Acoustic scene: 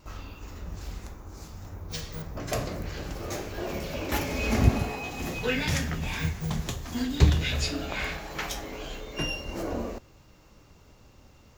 elevator